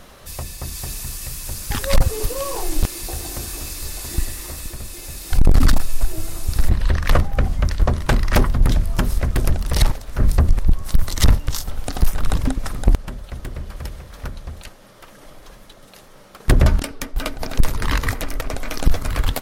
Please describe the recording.
TCR ssonicpostcard-simon,malo
Pac, France